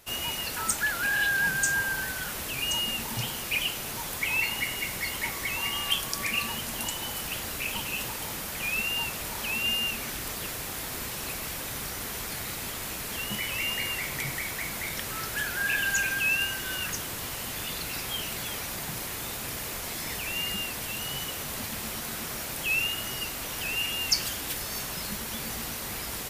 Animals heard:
Blue-naped Mousebird, Slate-colored Boubou